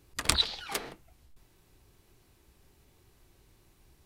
door - open 01
Opening a door.
door, door-open, open, opening, opening-door